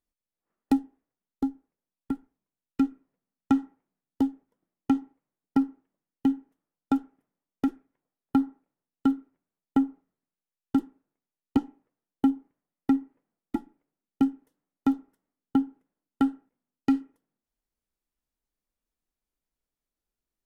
A mono recording of a cardboard tube being struck by hand at one end, the other end pointing towards the mic.